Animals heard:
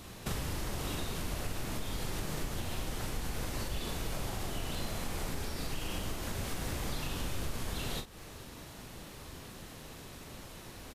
Red-eyed Vireo